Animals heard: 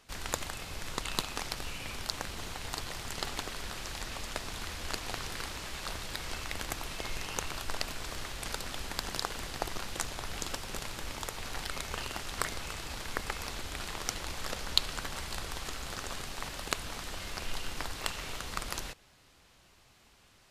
American Robin